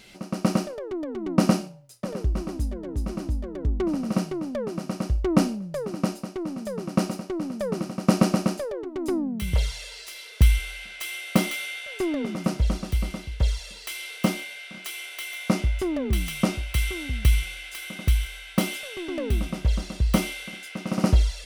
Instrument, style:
drum kit, jazz